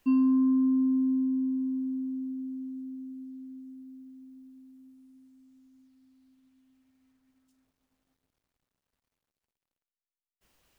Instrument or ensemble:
vibraphone